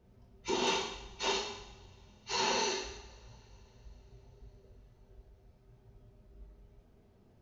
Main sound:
sniff